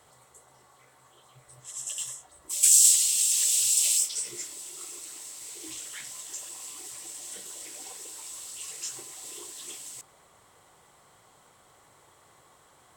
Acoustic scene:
restroom